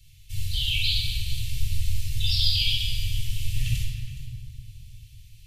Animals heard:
Red-eyed Vireo